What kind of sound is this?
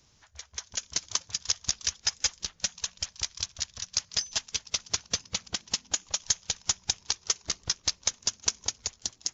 Dog Scratching Itself With Tags Jingling Foley
I needed a sound FX of a dog scratching itself for a 3D animation, so I did this foley recording.
First I tapped a bunch of keys to simulate the tags jingling. Then I scratched my pants to the timing of first track.
Enjoy!